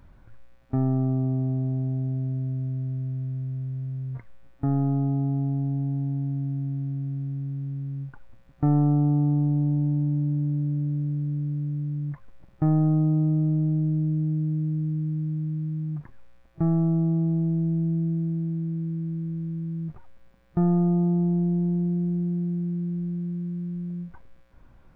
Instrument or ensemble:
electric guitar